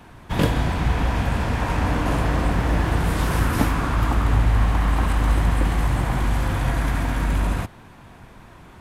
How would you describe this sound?
Calle Killa
Sunday quiet morning in the city of Barranquilla, Colombia. Mañana de domingo tranquila en Barranquilla, Colombia
Street, field-recording, Barranquilla, City-hum, Calle